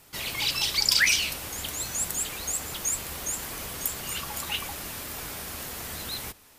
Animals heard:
Red-cheeked Cordonbleu, White-browed Sparrow-Weaver